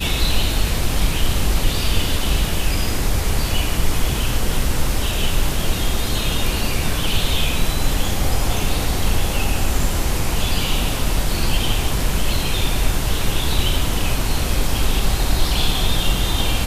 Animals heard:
Eastern Wood pewee, Red-eyed Vireo, Veery